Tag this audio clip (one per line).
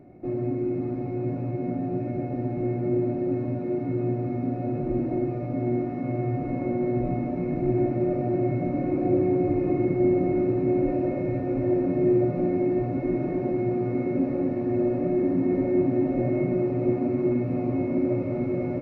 industrial
multisample
background
soundscape
drone